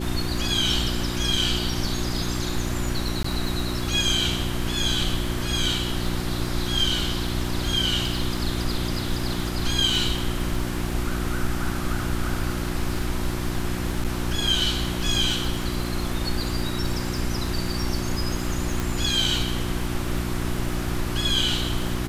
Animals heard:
American Crow, Blue Jay, Ovenbird, Winter Wren